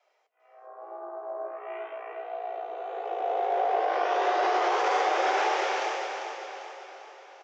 Sci-Fi Weapon Charging 02
The sound of a sci-fi cannon preparing for a blast.
spaceship, energy, laser